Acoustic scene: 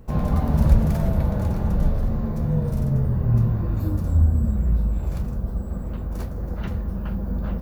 bus